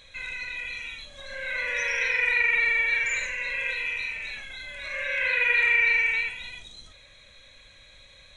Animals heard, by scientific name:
Adenomera diptyx, Physalaemus albonotatus